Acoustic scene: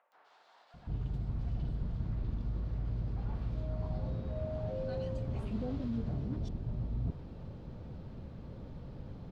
bus